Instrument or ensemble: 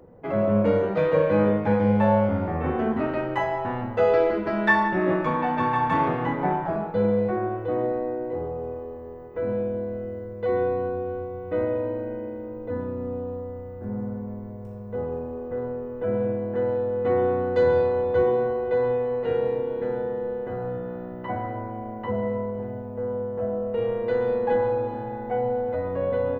solo piano